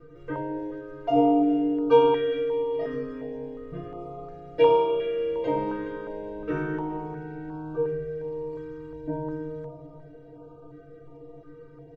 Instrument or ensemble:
solo piano